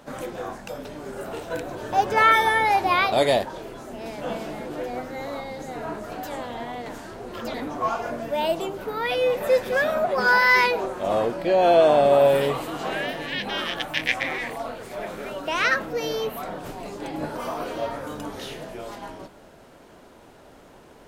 Having breakfast at the Omelettery in Austin, TX